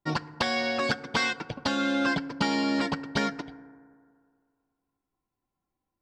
cl funky b1
Funky, rhythmic riff on stratocaster guitar. Recorded using Line6 Pod XT Live.
funky, funk, clean, guitar, rhythmic, riff